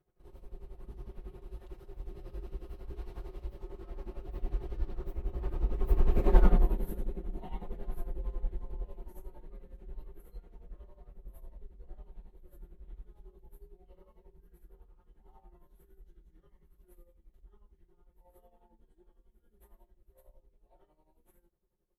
Field recording in New York subway: doowop singers pass by, then you hear the doors closing and the train departing.
singing, subway, ambience